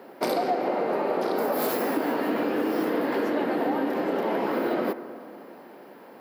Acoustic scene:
crowded indoor